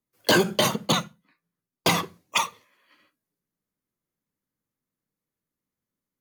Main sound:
cough